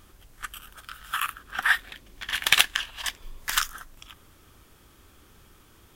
a box of matches
burning, flames, matches